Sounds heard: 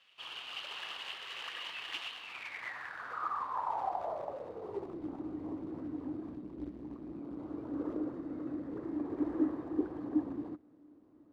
ocean, water